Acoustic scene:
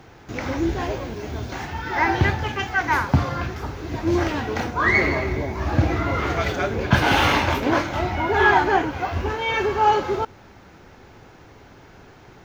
park